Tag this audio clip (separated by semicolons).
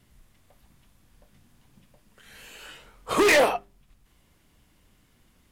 cartoony; heyah; man; short; shout